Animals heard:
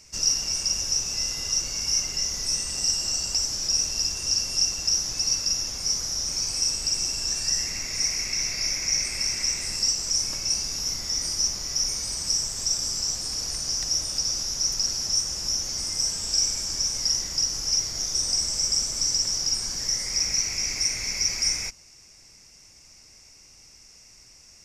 Black-faced Antthrush, Plumbeous Antbird